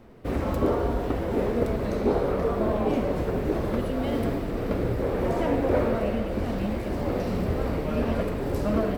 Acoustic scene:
subway station